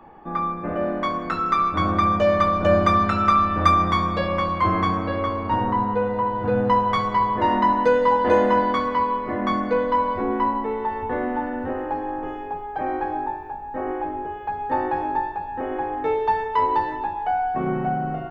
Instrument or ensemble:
solo piano